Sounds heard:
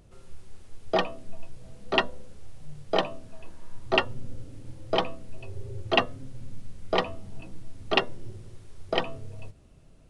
tick-tock, clock, mechanisms